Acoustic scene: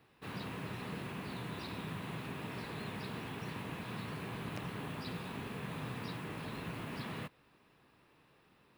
park